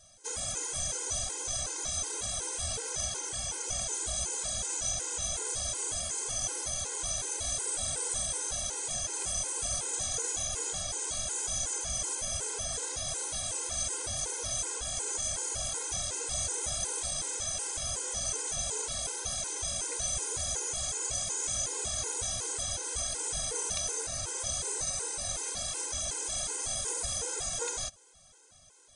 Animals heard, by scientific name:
Boana faber